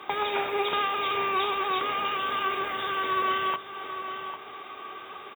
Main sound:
mosquito